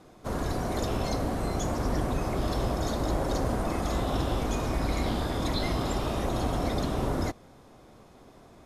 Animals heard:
Downy Woodpecker, unidentified bird